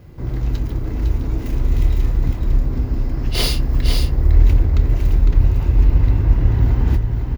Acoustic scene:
car